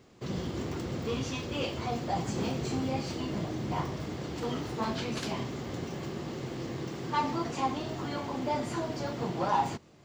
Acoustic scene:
subway